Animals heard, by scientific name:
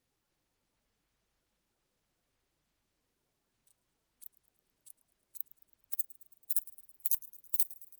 Thyreonotus corsicus